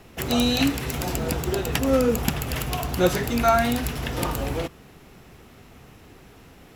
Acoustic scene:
crowded indoor